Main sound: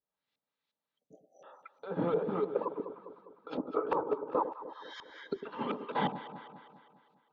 cough